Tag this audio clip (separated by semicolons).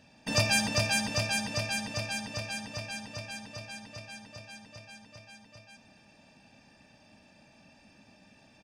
echo; flare; horn; horns; soul; stab; trumpet; trumpets